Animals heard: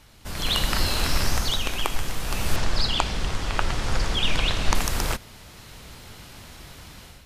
Black-throated Blue Warbler, Red-eyed Vireo